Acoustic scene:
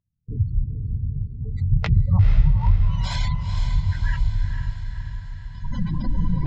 car